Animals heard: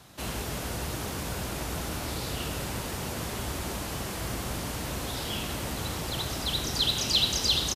Ovenbird, Red-eyed Vireo